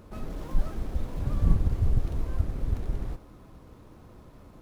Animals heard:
Canada Goose